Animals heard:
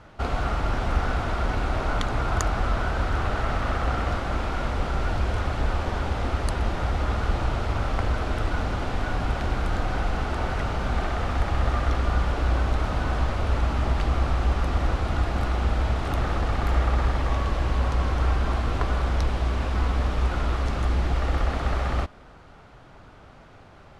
Canada Goose, Downy Woodpecker